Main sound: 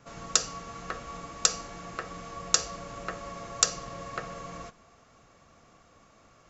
valve